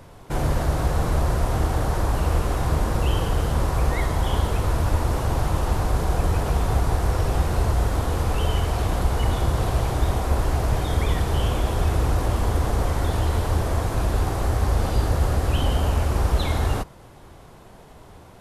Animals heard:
Gray Catbird